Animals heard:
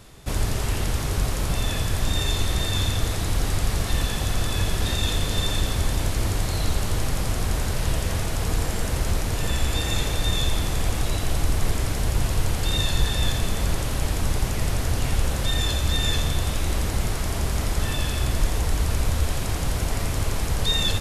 Blue Jay